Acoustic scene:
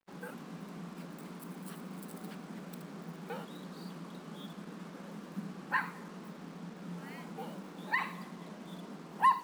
park